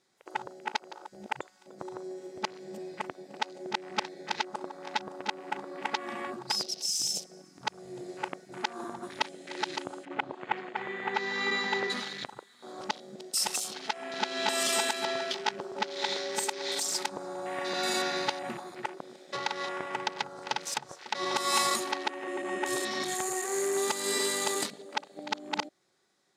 this is an excerpt from a piece I made on acoustic guitar with vocals. I then took the track and reversed it transposed it in certain areas at different speeds over processed with effects
texture, experimental, voice, transposed, ambient, reversed, music, atmospheric, effects, backwards, female, singing, sound, vocal, textured